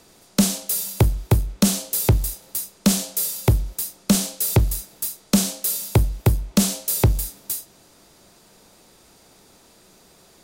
Motif drums loop 97bpm
A motif hip hop drum loop with a little distortion and reverb, Wave, 97 bpm
97, reverb, bpm